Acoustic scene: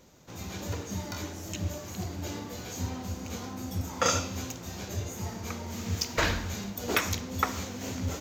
restaurant